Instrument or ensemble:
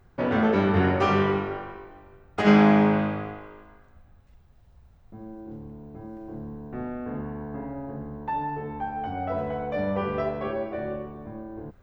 solo piano